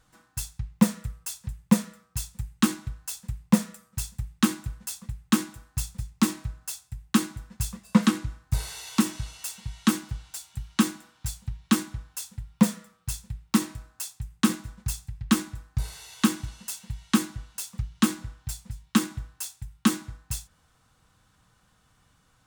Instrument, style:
drum kit, pop